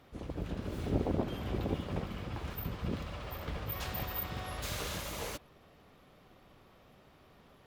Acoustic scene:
street